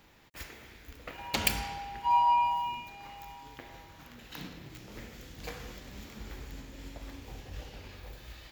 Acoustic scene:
elevator